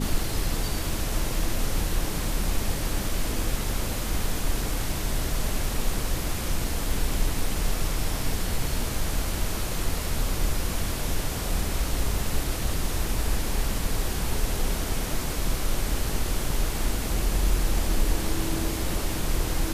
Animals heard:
Black-throated Green Warbler, Winter Wren